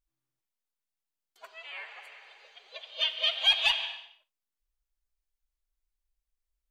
Wierd-Ass-Laugh
Me Laughing, Reversed With Reverb
Free, Edited